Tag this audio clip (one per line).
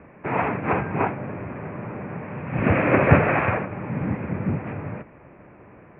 Rough
Sand
Sandpaper
Texture